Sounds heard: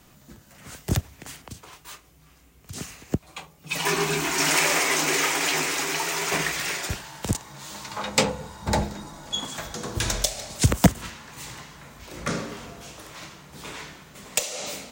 door open close, footsteps, light switch, toilet flushing